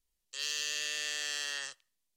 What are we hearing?
Funny cow sound from a little cylindrical cow mooing box